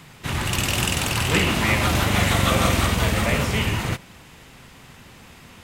Go Kart Racing Outdoors - Moderate Traffic - Sparse Crowd Noise
Recorded next to a go kart race track with moderate kart traffic and sparse crowd noise.